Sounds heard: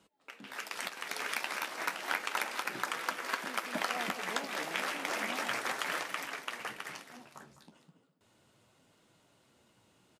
applause, human group actions